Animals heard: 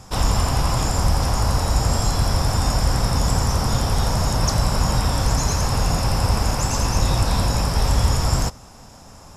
Black-capped Chickadee, Cedar Waxwing